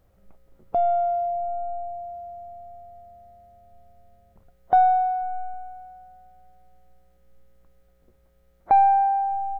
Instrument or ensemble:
electric guitar